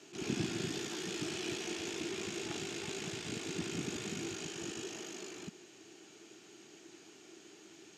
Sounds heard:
bicycle, vehicle